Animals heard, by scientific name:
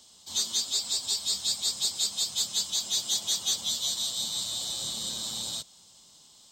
Lyristes gemellus